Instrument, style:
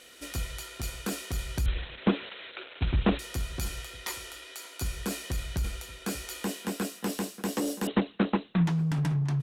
drum kit, rock